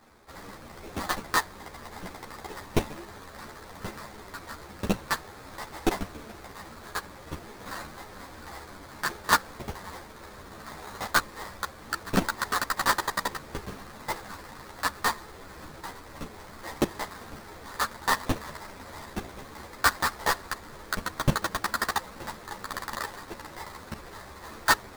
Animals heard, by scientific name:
Boana bischoffi, Dendropsophus minutus, Leptodactylus latrans, Sphaenorhynchus surdus